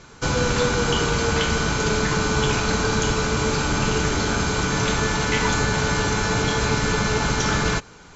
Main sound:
pump